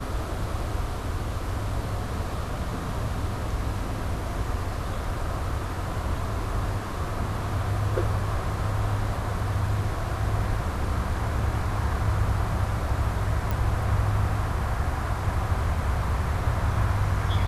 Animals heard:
Red-winged Blackbird